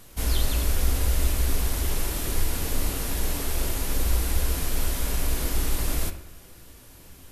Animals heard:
Eurasian Skylark